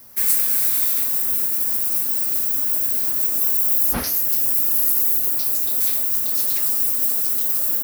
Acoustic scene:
restroom